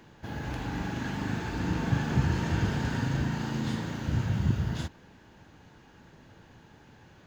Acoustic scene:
residential area